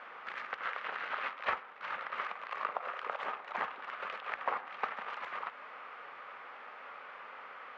Book Torn Apart
The sound of a pocket-sized book (or perhaps a newspaper or magazine) being torn apart.
newspaper, tear